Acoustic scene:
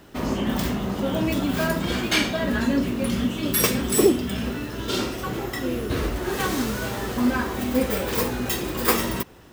restaurant